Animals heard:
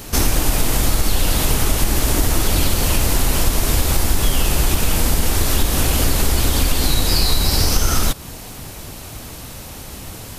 Black-throated Blue Warbler, Red-eyed Vireo